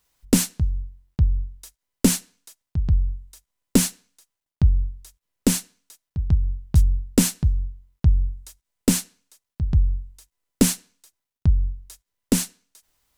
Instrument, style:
drum kit, hiphop